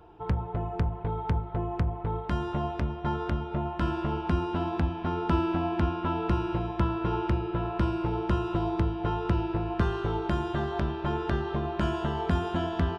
Electronic pop & Sweet guitar.
Synths:Ableton Live,Kontakt,Silenth1,S3 Vsti.
120, Electronic, Sweet, acoustic, chord, clean, electric, guitar, keys, loop, magic, music, natural-reverb, original, piano, pop, quantized, rhythm, sounds, string, sustain, synth